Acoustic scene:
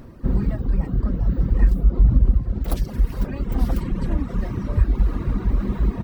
car